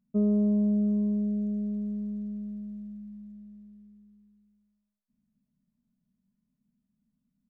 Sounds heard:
bass guitar, guitar, plucked string instrument, musical instrument, music